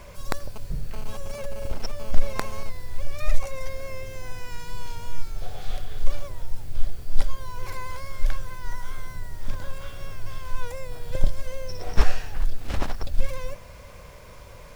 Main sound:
mosquito